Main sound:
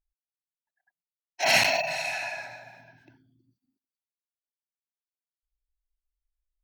sigh